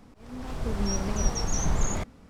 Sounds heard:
bird, wild animals, animal